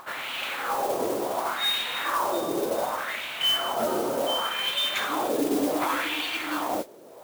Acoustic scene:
subway station